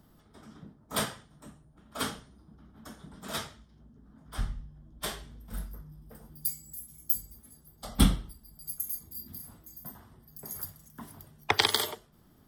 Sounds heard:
door open close, footsteps, keychain